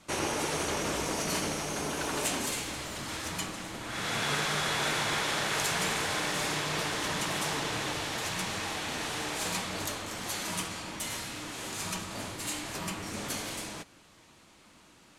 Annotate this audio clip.
02 - armature rolling stock
Sound of rolling armature stock, Recorded on reinforced concrete plant. Recorded on Zoom H6